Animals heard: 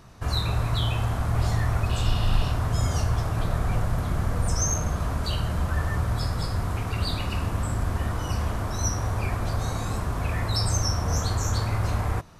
Gray Catbird, Red-winged Blackbird